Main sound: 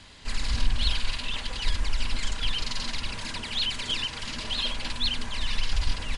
bird chirp